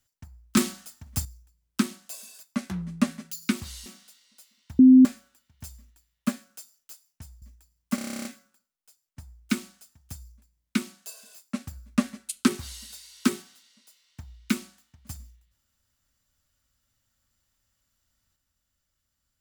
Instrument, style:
drum kit, soul